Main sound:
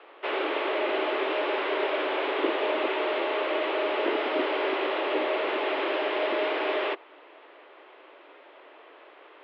fan